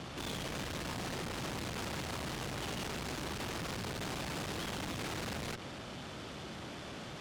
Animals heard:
Red-eyed Vireo